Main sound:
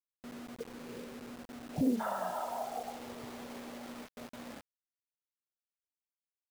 sigh